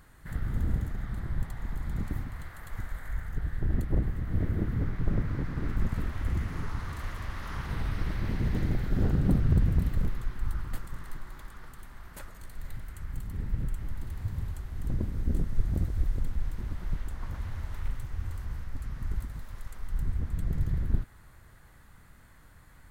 bike ride
This is a shorter clip of a binaural recording I did under another bridge in south Austin (geotagged). The total distance ridden in the clip is about two hundred yards. It was pretty windy at around 10MPH and a hot day (98 or so). This is on a little dirt path along a frontage road of a highway.
recording chain: SP-TFB-2-->iriver h120 gain at 24dB